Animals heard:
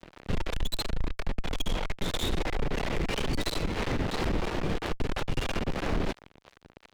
Apapane, Iiwi